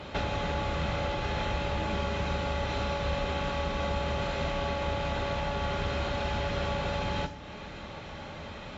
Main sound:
fan